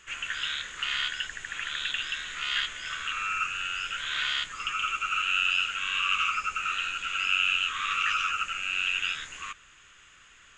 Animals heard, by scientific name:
Dendropsophus nahdereri, Scinax perereca, Sphaenorhynchus surdus